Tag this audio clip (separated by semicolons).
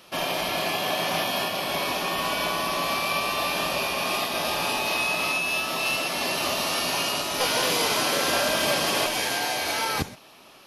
automotive; engine; field-recording; medium-quality; race-track